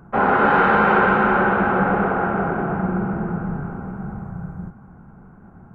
Eerie Moment
Ambient eerie cinematic short sound effect for video editing, game, film, trailer, and commercial business use.
airy, ambient, atmospheric, bumper, cinematic, creepy, dark, deep, eerie, evil, fear, halloween, haunted, horror, intro, low, outro, riser, scary, sinister, sound, spooky, sting, suspense, synth